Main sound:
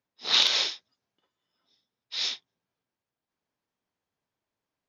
sniff